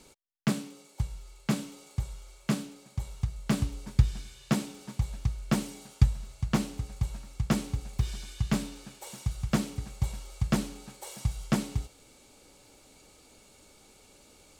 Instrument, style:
drum kit, rock